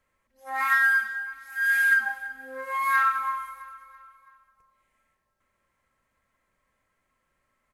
Flute Play C - 14
Recording of a Flute improvising with the note C
Acoustic, Instruments, Flute